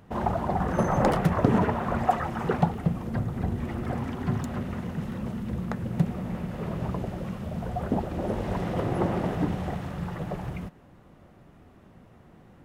This is the sound from my bunk sailing across the atlantic on a sailing ship.